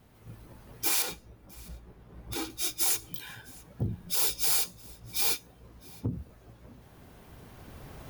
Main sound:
sniff